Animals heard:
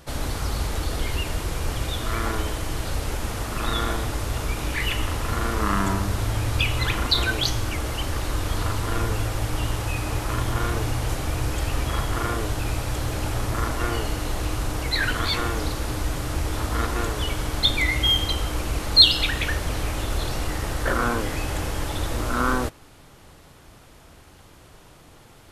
Gray Catbird